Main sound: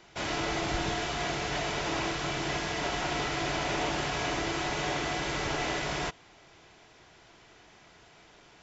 fan